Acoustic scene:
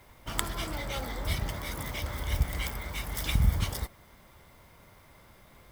residential area